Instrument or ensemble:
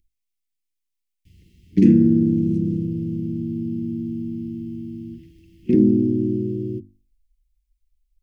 electric guitar